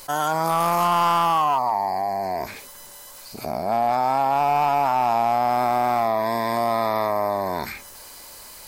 Human Cat
Me trying to immitate an angry cat or simliar feline.